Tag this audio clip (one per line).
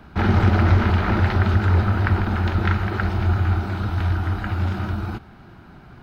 boil
coffee
cup
household
kitchen
pour
short
sink
spoon
stir
throw
water